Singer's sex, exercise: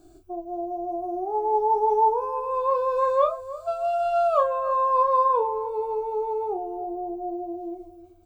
male, arpeggios